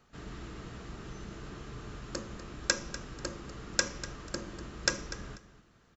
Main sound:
valve